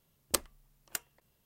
Chunky Plastic Button being Pressed
Chunky plastic toy button being pressed and released.
Button, Toy